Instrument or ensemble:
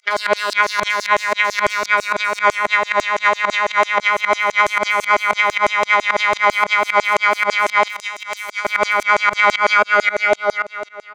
tenor saxophone